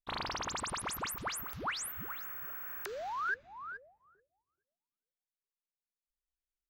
Trap Digital Shot 10 A million bubbles
Bubbly computer riser sound effect
trap, effect, sound-fx, sound